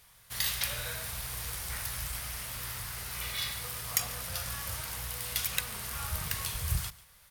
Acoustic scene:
restaurant